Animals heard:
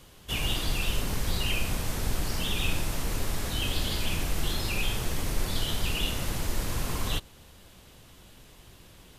Downy Woodpecker, Red-eyed Vireo